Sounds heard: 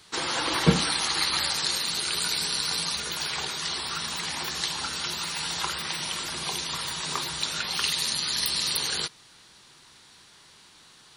running water, toilet flushing